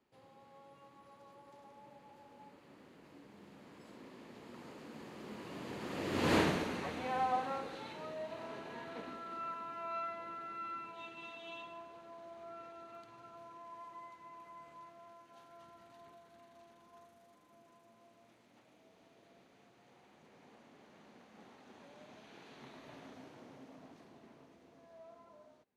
The sound of the evening call to prayer. Recorded in the Bambalapitiya area of Colombo, Sri Lanka near a mosque as people make their way to pray. The sound of people passing, crows and traffic can also be heard.